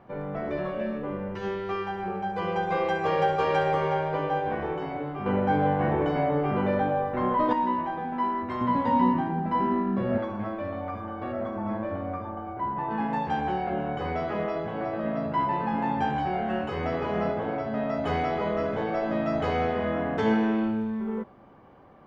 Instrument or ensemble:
solo piano